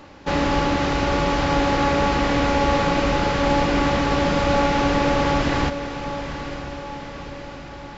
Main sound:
fan